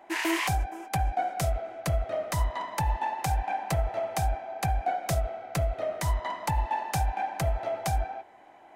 Fainted Music Jam